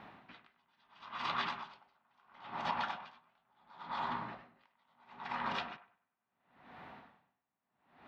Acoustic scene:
restroom